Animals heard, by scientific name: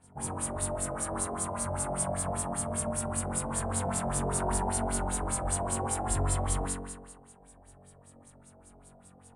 Okanagana canescens